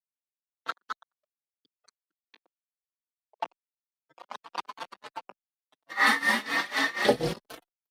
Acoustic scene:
restroom